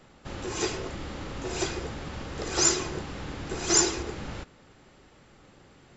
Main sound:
slide rail